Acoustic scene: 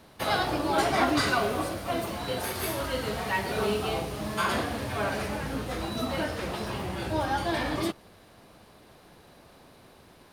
restaurant